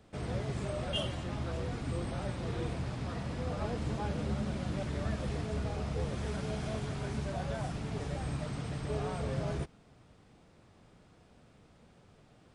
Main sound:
bus